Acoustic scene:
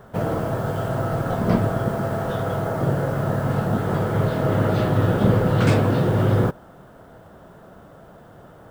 elevator